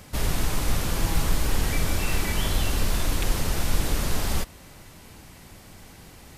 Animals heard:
Swainson's Thrush